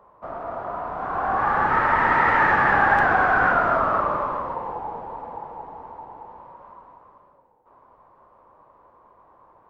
gust-mono
This is simply a mono version of Tony-B-kksm's "Gust of Wind, Moving Left to Right".
gust, storm, wind